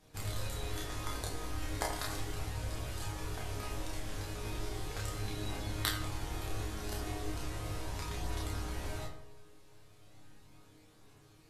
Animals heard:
Black-capped Chickadee